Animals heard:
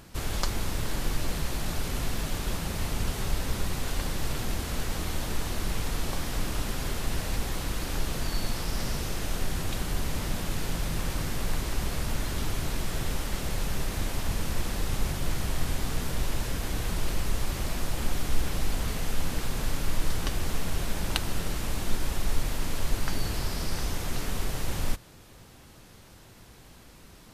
Black-throated Blue Warbler